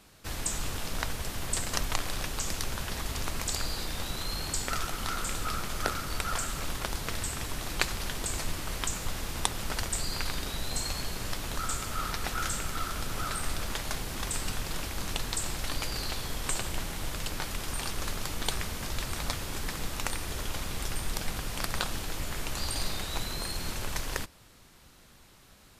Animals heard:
American Crow, Eastern Wood pewee